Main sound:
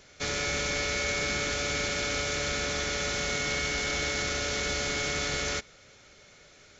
pump